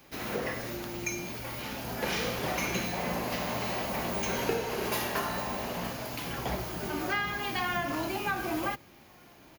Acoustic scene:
cafe